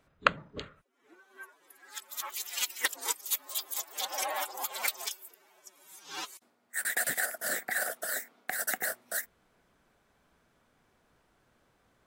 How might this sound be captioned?
This track contains 5 sounds. The first is slowed down, but keeps the original pitch. The second crossfades in and is cut and spliced. The third sound has a lowered pitch, but maintains it's original speed. The fourth is reversed and has a raised pitch, but a maintained speed. The fifth is sped up and the pitch is not maintained (so it's raised itself). These manipulations were made using the software "Reaper". The original sounds were created by tapping a pen on a table, swishing water in a water bottle, tapping a metal table and by scratching the microphone. This was recorded with the built in microphone on a macbook pro and edited on reaper.